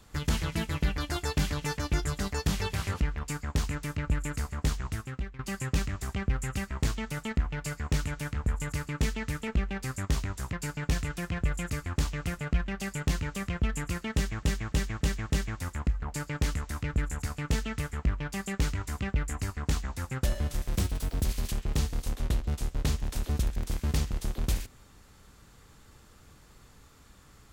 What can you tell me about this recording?
Minibrute + PO-20 Arcade + Misc Drum Samples
110 BPM
Key of Dm